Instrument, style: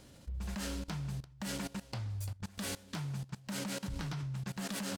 drum kit, rock